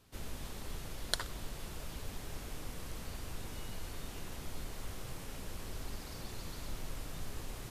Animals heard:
Hermit Thrush, Ovenbird